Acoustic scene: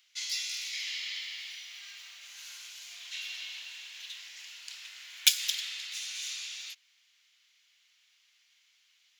crowded indoor